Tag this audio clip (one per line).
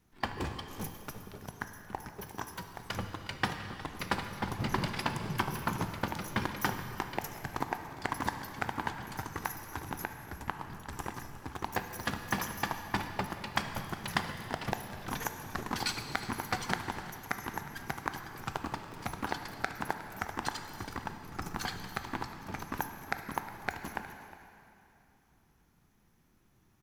carriage
horse
wagon